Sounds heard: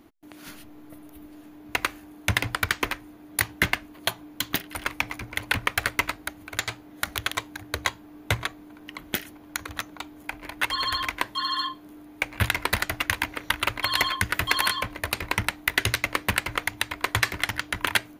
keyboard typing, phone ringing